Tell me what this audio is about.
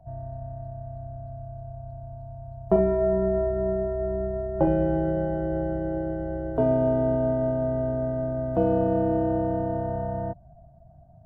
Gong Pause 3x
This is a real 1960's Wandel & Goltermann electromechanical four-tone gong. Gongs like this were in use in the PA systems of German public buildings like schools and theaters to indicate begin and end of pauses. Recorded directly (no microphone) from its internal magnetic pickup. Four tones descending, repeated twice.